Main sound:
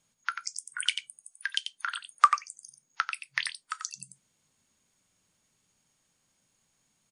drip